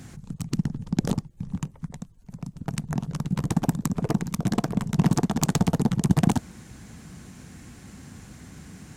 thrashing rubling bubble tea balls
shaking smacking bubbletea balls in empty pot
thrashing, low, shaking, fish, rumble